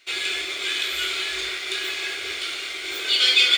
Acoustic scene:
subway